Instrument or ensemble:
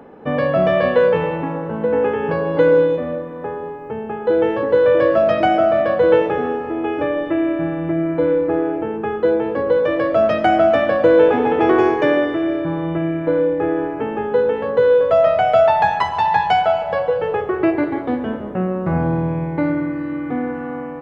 solo piano